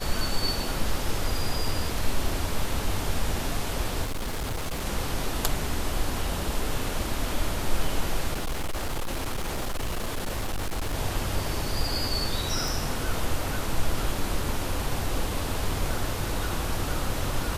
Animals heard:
American Crow, Black-throated Green Warbler